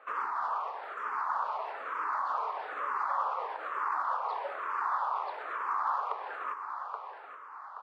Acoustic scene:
park